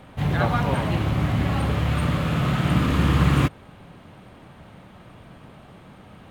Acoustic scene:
residential area